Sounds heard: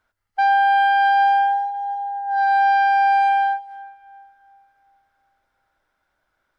wind instrument and woodwind instrument, musical instrument, music